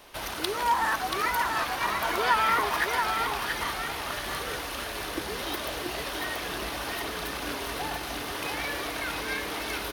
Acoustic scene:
park